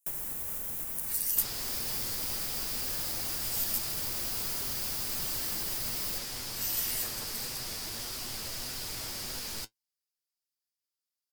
Opening and closing cheap motel curtains.
window, motel, hotel, drapes, cheap, curtains, room